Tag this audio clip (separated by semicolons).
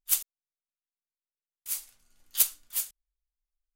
hits; percussion; world